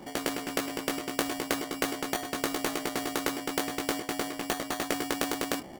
Shaman Hand Frame Drumming 01
Shaman Hand Frame Drumming
Studio Recording
Rode NT1000
AKG C1000s
Clock Audio C 009E-RF Boundary Microphone
Reaper DAW
frame, bodhran, drums, percussion, percs, percussive